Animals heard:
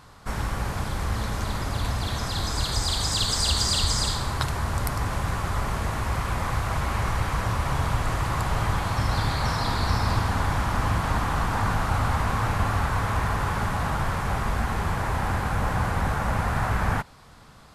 Common Yellowthroat, Ovenbird